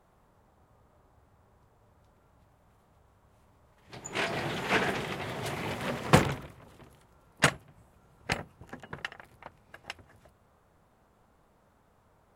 Transport truck roll up door open - close edited
Stereo recording of a roll up door on a transport truck trailer. Release latch, open door, close door and lock latch. Recorded with H4N on-board stereo mics
Delivery, TransportTruck, Shipping, Rollupdoor